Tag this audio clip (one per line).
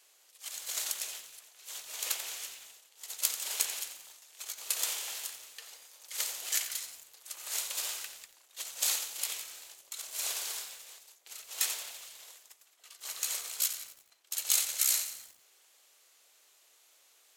CZ
Czech
Panska